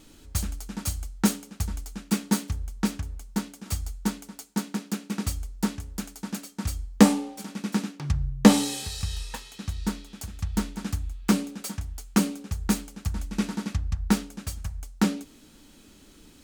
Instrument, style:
drum kit, dance